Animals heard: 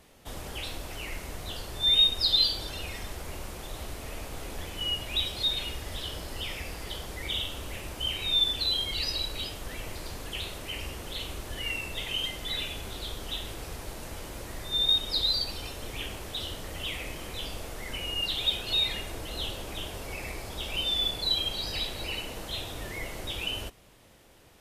Black-headed Grosbeak, Hermit Thrush, Orange-crowned Warbler